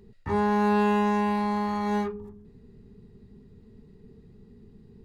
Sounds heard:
bowed string instrument, musical instrument, music